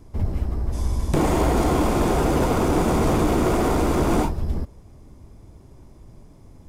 recording of a propane torch.
it puts out some propane, lights, and shuts off